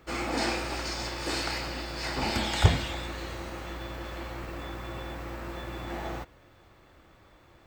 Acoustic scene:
elevator